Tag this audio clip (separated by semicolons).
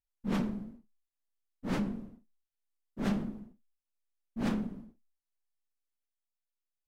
stick; whooshes; Swing; swoosh; whoosh